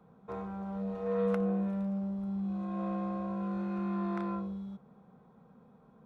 Heavy wrought-iron cemetery gate opening. Short sample of the groaning sound of the hinges as the gate is moved. Field recording which has been processed (trimmed and normalized). There is some background noise.
creak, gate